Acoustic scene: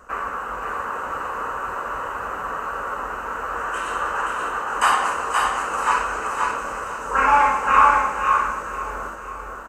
elevator